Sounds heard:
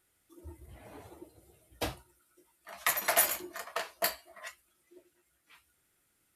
cutlery dishes, running water, wardrobe drawer open close